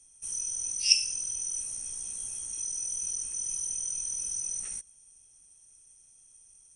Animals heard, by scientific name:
Dendropsophus minutus